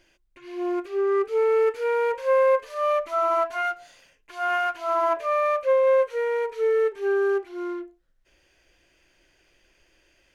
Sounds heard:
wind instrument and woodwind instrument, musical instrument, music